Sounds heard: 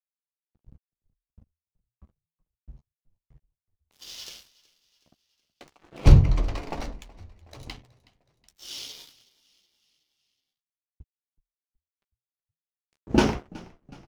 window open close